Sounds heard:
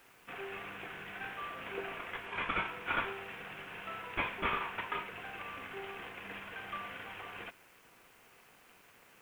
cutlery dishes, phone ringing, running water